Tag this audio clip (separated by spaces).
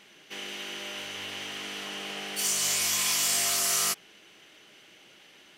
circular circular-saw electric joinery woodwork